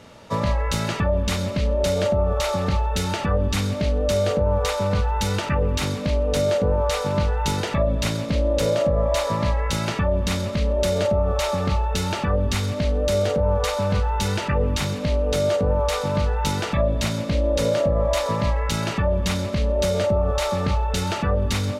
House loops 108 simple mix down tempo
free music made only from my samples
90s, bass, beat, bpm, club, daft, daftpunk, dance, drum, electric, electro, electronic, guitar, house, loop, punk, synth, techno, trance